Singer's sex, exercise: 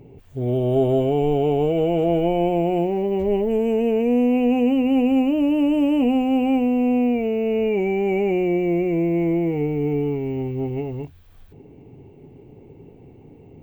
male, scales